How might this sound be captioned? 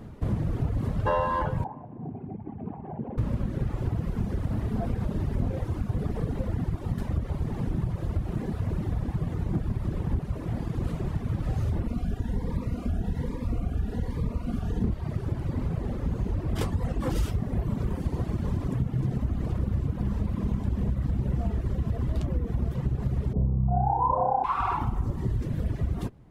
AMB Trafic Ville
Dans une rue de Mexico
In a Street in Mexico City
Ambiance, City, Mexico, Trafic, Ville